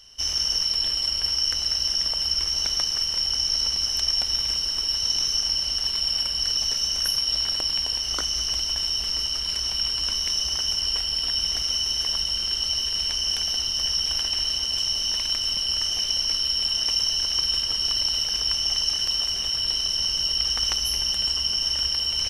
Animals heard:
White-eared Ground-Sparrow